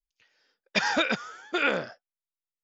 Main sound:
throat clearing